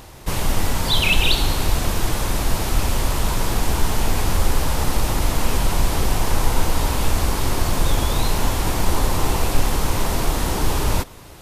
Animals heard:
Eastern Wood pewee, Red-eyed Vireo